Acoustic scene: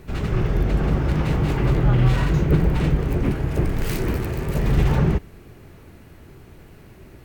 bus